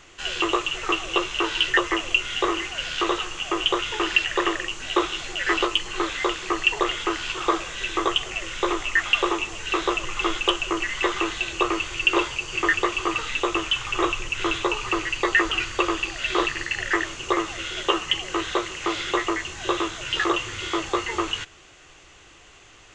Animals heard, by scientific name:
Boana bischoffi, Boana faber, Boana prasina, Physalaemus cuvieri, Sphaenorhynchus surdus